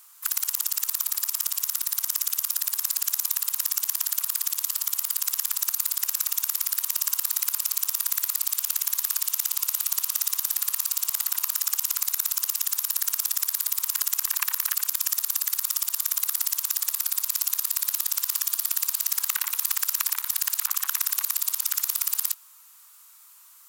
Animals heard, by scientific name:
Omocestus viridulus